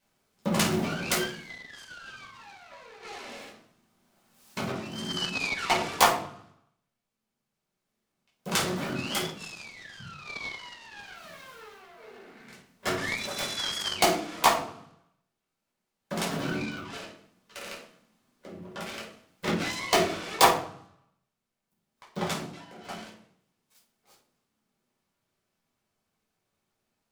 Opening and closing my door with engaging the doorknob latch